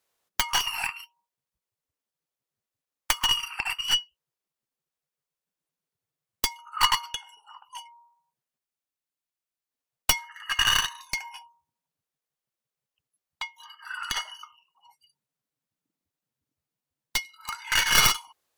Eating soup
eat, soup, spoon